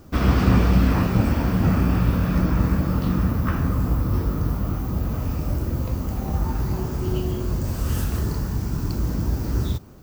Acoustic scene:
residential area